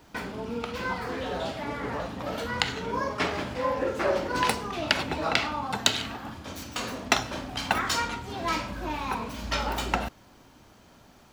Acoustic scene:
crowded indoor